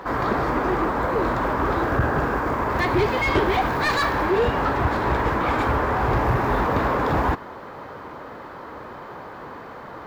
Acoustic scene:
park